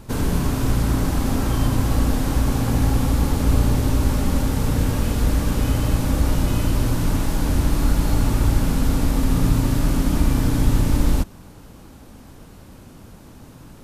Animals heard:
Hermit Thrush, Red-breasted Nuthatch